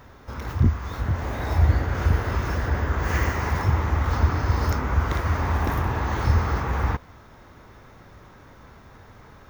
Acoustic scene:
park